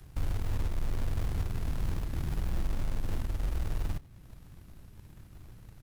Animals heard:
Erckel's Francolin